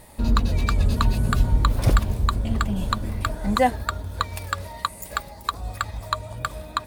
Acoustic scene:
car